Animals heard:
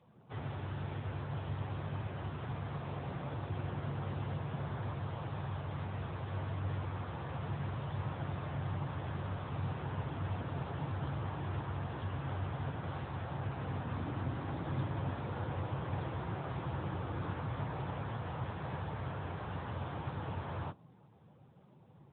unidentified bird